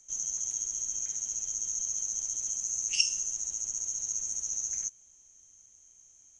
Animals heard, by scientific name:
Dendropsophus minutus, Leptodactylus podicipinus